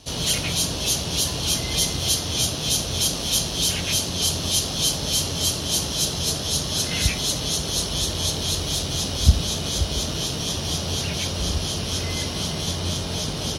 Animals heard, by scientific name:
Cryptotympana takasagona